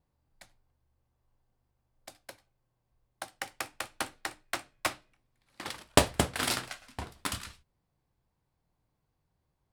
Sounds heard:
computer keyboard, typing, domestic sounds and home sounds